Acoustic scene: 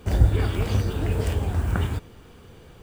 park